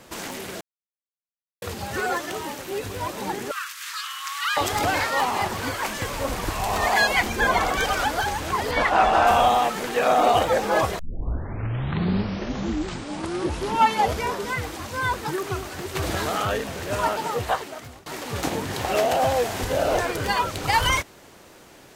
Omsk Victory park 8
Athmosphere in the Victory park, Russia, Omsk. Deep in the park, lake. People bath. Hear cries of joy, gurgling, water splashes. Obscene vocabulary.
XY-stereo.
Omsk, Russia, athmosphere, gurgling, joy-cries, lake, noise, obscene-vocabulary, victory-park, voices, water, water-splashes